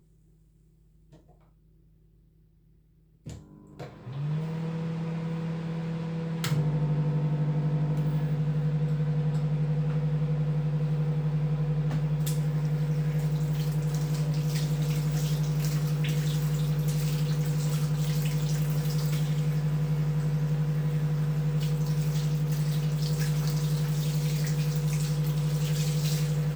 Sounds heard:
microwave, running water